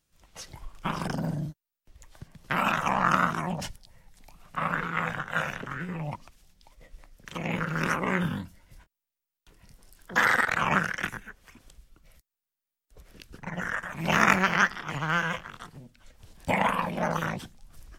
Solo Zombie 8
Single groaning zombie. Syncs at 08.24.14
undead, dead-season, voice, groan, monster, zombie, solo, horror